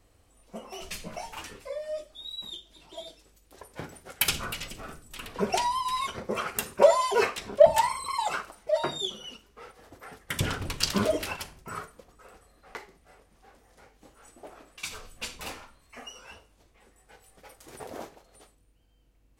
Dog whining and jumping on glass
A large doberman/labrador mix dog is in an excited state. She is trying to get out of the house to a cat outside. She is panting and whining and throwing herself against the glass sliding door. Recorded on a Zoom H4 and edited in Adobe Premiere Pro CC in Port Stephens, Australia, August 2015.
animal, bark, big, claws, cry, doberman, dog, door, excited, glass, jump, jumping, labrador, large, noisy, whimper, whine, whining, yelp